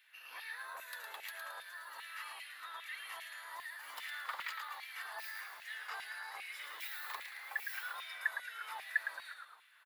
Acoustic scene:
car